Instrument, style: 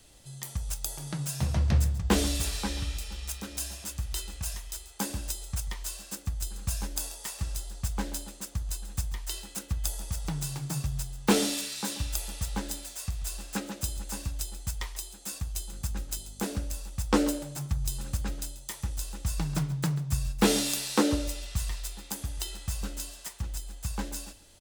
drum kit, afrocuban